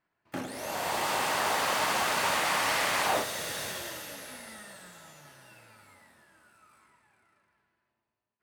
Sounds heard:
domestic sounds and home sounds